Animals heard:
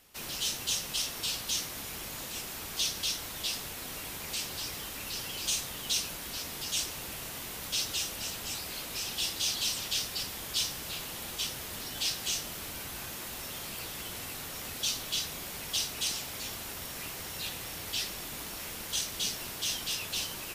Mocking Cliff-Chat